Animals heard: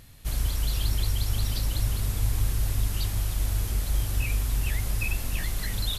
Hawaii Amakihi, House Finch, Red-billed Leiothrix